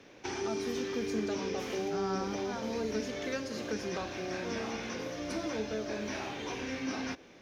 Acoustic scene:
restaurant